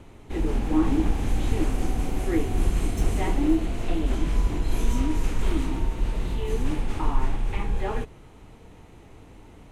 Just a quick recording on the N train as it travels from 57th street to 42nd street. Can't remember what I recorded it on. Possibly the Mtrack. I have tons of subway stuff. Shout out if you need help with some.